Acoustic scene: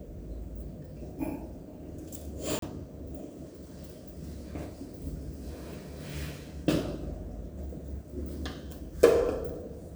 elevator